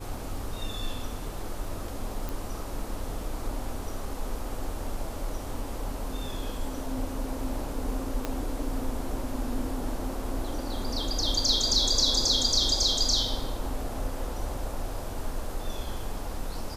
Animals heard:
Blue Jay, Common Yellowthroat, Ovenbird